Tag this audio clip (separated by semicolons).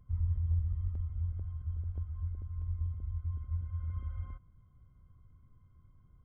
ambience; strange; ambient